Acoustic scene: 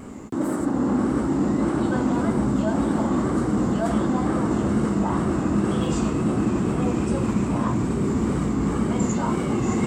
subway